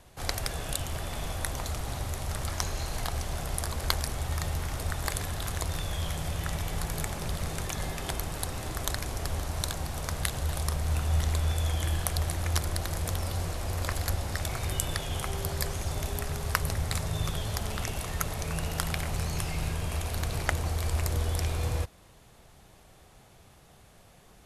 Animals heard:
American Robin, Blue Jay, Great Crested Flycatcher, Wood Duck, Wood Thrush